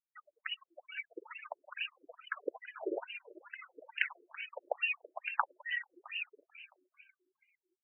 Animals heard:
Apapane